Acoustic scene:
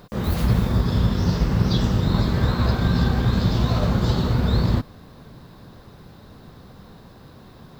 residential area